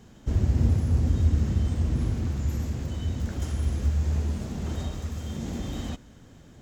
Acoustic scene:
subway station